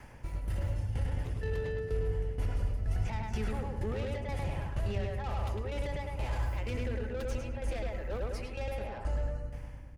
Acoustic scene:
car